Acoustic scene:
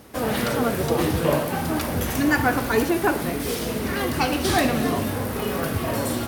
restaurant